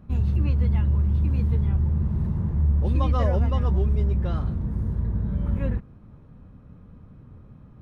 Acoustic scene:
car